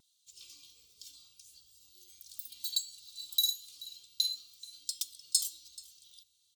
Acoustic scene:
restaurant